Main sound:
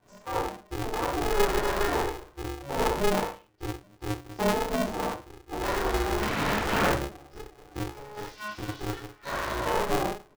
sigh